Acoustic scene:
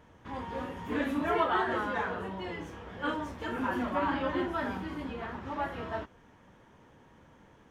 restaurant